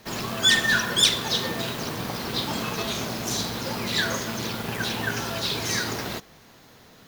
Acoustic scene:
park